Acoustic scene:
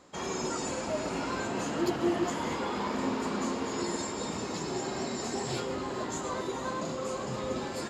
street